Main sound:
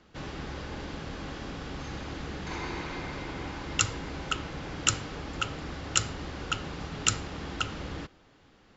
valve